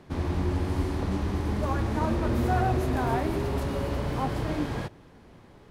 A recording at Vauxhall bus station in london